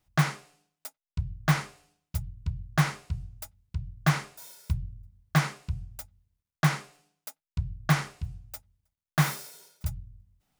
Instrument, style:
drum kit, rock